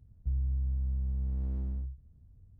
home made 808 bass drum , made using FL Studio and the plugin 3osc and camel crusher distortion ( Fl studio is fun )
808, bassdrum, sinexwave